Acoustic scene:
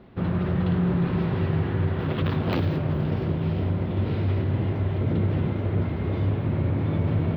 bus